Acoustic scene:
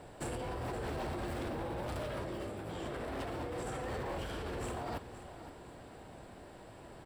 crowded indoor